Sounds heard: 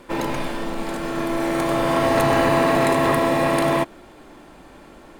printer, mechanisms